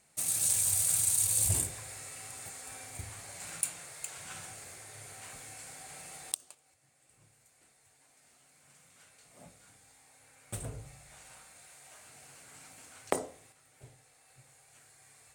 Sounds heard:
cutlery dishes, running water, vacuum cleaner, wardrobe drawer open close